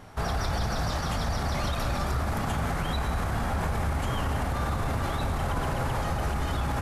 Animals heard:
Canada Goose, Swamp Sparrow, unidentified bird